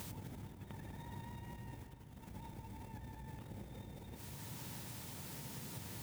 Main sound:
mosquito